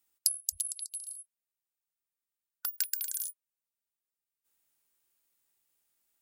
Bouncing Shell Casings (Various Sizes)
Shell casings being dropped onto a tiled floor. I got some shell casings from a local shooting range and recorded the sound of various sized casings bouncing on a tiled floor. I used a USB condenser mic (Samson CO1U Pro) with Audacity. The section of floor I dropped the shells onto was surrounded by acoustic panels to dampen the echos. A couple times the casing bounced into the mic stand, but I've left them in because they're still useful. There was some background noise caused by my computer which I removed with Audacity.
bullet, 9mm, casing, dropped, gun, shell, game, 357, bouncing, magnum, rifle, bounce, 762